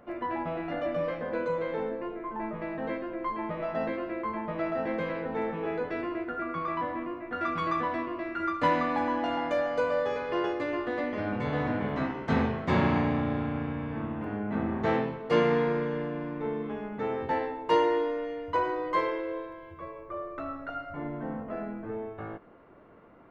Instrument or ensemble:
solo piano